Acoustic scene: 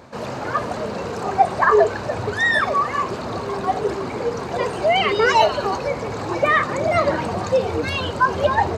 park